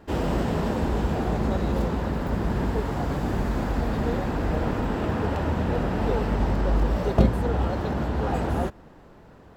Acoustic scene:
street